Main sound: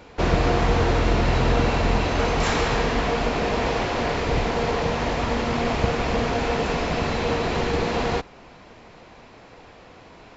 fan